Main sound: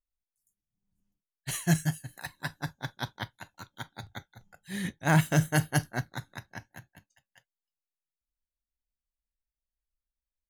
laughter